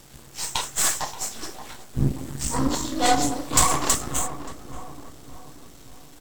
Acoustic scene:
elevator